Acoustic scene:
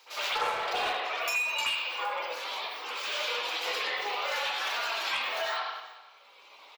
cafe